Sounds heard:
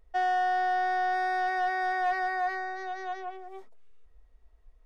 wind instrument and woodwind instrument, musical instrument, music